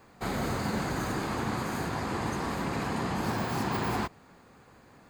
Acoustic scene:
street